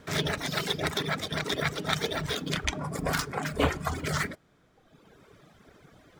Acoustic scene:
restroom